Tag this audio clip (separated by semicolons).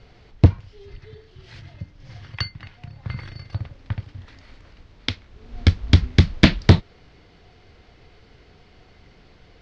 sonicsnaps; rennes; france; lapoterie